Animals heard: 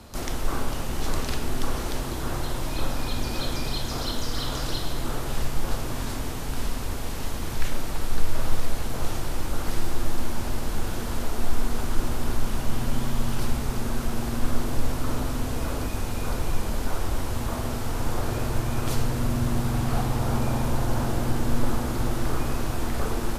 Ovenbird, Tufted Titmouse